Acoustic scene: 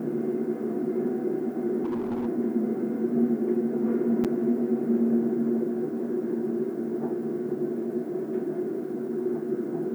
subway